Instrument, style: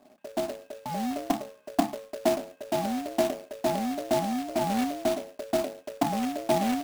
drum kit, punk